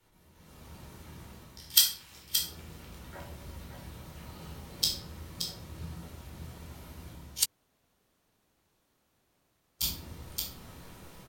lighter flick
Sound of a lighter sparking and lighting. Recorded with iPhone 7.
lighter, spark, ignite, ignition, gas, flame